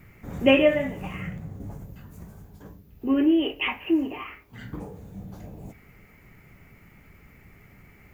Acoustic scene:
elevator